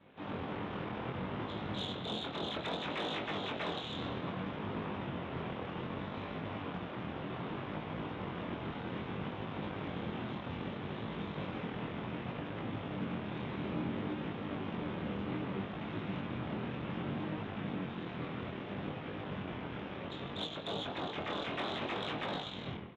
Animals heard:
Hermit Thrush, Ovenbird